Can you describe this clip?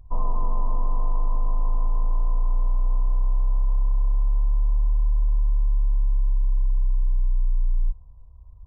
Scene 4 Take 1
It'sa very-a Nice-a. Background FX.